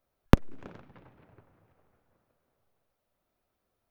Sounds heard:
fireworks, explosion